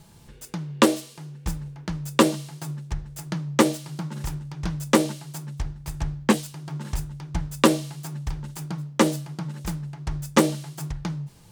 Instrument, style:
drum kit, rock